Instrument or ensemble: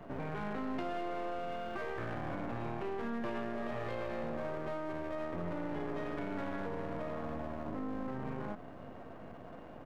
solo piano